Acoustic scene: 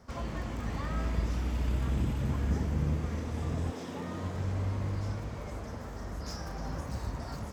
street